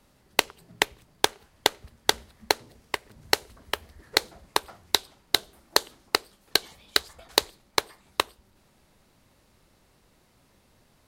Mysounds HCP Annouck kaleidoscope
This is one of the sounds producted by our class with objects of everyday life.
Pac, Theciyrings, France, Mysounds